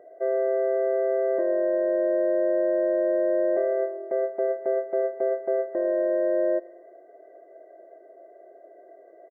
A member of the Delta loopset, consisting of a set of complementary synth loops. It is in the key of C major, following the chord progression C7-F7-C7-F7. It is four bars long at 110bpm. It is normalized.